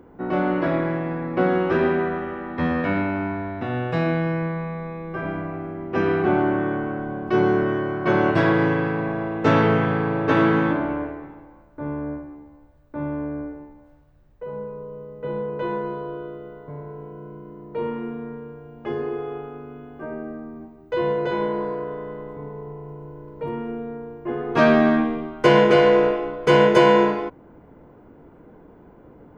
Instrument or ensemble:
solo piano